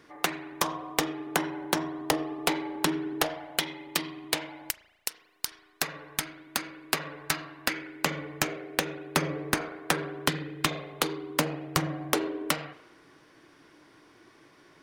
A sound sequence captured from different points of my physical model and different axes. Some post-processing (dynamic compression) may present.
finite-element-method, synthesis, weird